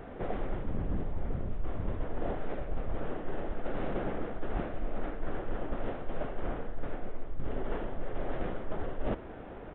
The North Sea 4
Walking along the shore line of the North Sea near Callantsoog (nl). An Edirol R-09 in the breast pocket of my jacket recording the sound of the breakers reaching the beach.
sea, nature, water, field-recording